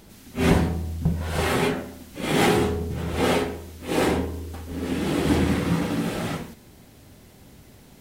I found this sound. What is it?
Metal Drag Three
Metal, Impact, Dragged